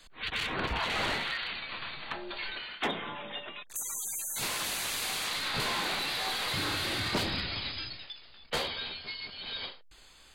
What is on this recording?
Glass riot mixdown Fresnd ud
Glass breaking effects mixed down in Audition v.3
Otherwise I'll be taking it down permanently very soon
fx, effects, Sound-Effects, synthesis, media